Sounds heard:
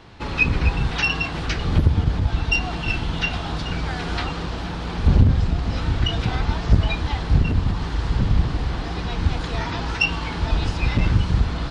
boat and water vehicle, vehicle